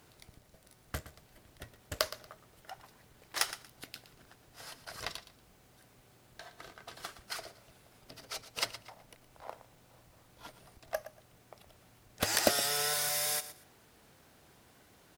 SX-70 Polaroid Land Camera Operation
The sound of me clicking the shutter button and taking a photo with my Polaroid SX-70 film camera. This specific model was purchased in 1975, and has all original parts.
Recorded on a Zoom H1.
film-camera, land-camera, operation, use